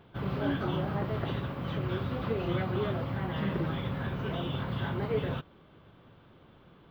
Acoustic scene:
bus